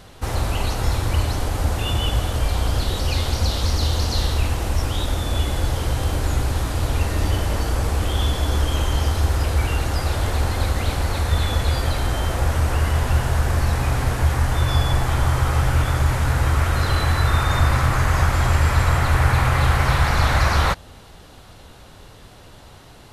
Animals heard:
Black-capped Chickadee, Ovenbird